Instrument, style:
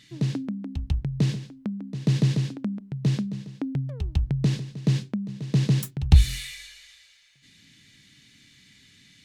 drum kit, pop